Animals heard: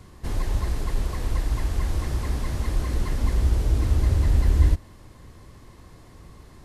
Pileated Woodpecker